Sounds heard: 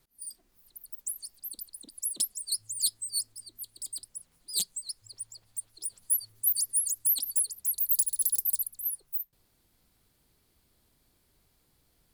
bird, wild animals, animal